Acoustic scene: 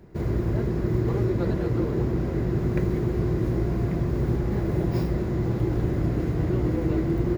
subway